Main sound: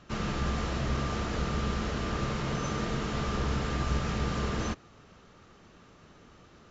fan